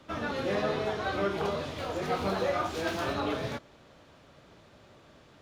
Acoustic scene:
crowded indoor